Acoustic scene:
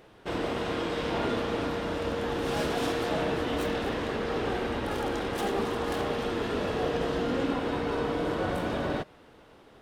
crowded indoor